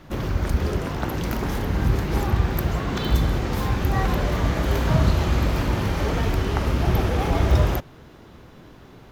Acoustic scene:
residential area